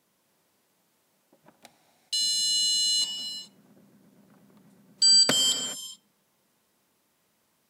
When you select the program on my dishwasher, there is this cool bip. A retro sci-fi vibe.